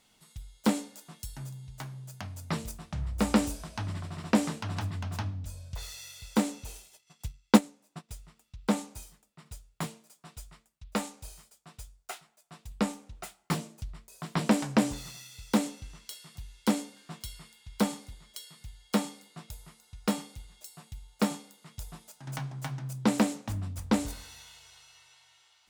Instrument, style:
drum kit, rock